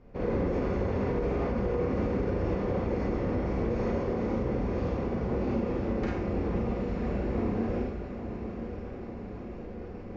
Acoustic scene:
subway